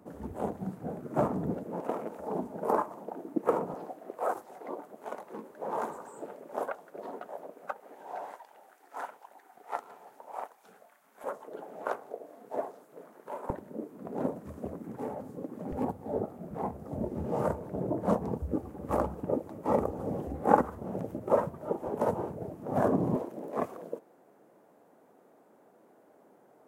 A stereo field-recording of a cow grazing and breathing heavily against the ground.Some vocal children are faint in the background. Rode NT-4 > FEL battery pre-amp > Zoom H2 line-in.